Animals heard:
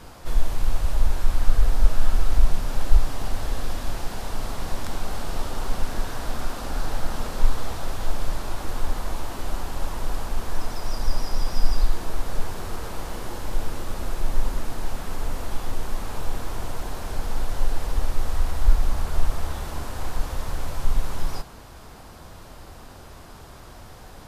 Blue Jay, Yellow-rumped Warbler